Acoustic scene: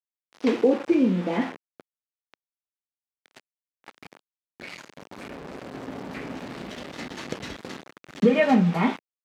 elevator